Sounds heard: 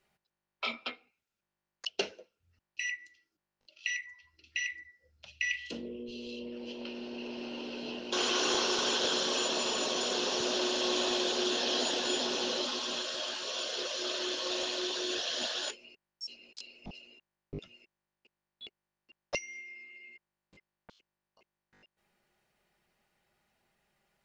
microwave, phone ringing, vacuum cleaner